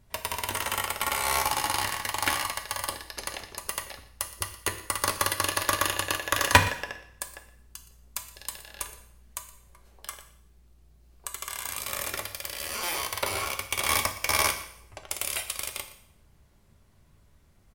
Squeaky Chair 01A
Close-mic of a super squeaky office chair. This version is medium to slow creaks.
Earthworks TC25 > Marantz PMD661
creak, groan, popping, pops, snap, squeak